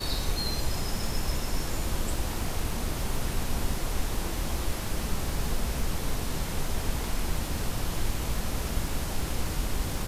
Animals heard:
Winter Wren